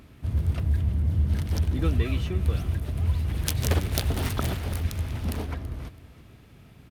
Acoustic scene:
car